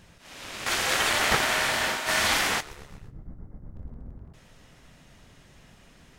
noisy drone sounds based on fieldrecordings, nice to layer with deep basses for dubstep sounds
drones, dub, experimental, fieldrecording, noise, reaktor, sounddesign